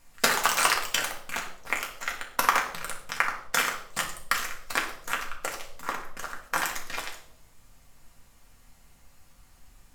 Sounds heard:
run